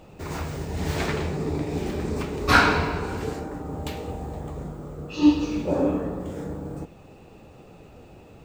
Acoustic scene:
elevator